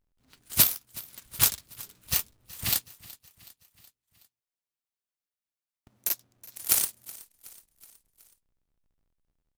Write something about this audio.
Me juggling and fooling around with a handful of coins. At the beginning inside a purse, then directly in my hands.
Recorded with a Rode NT1000 through a Focusrite Saffire.